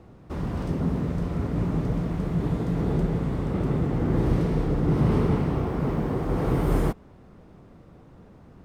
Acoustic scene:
subway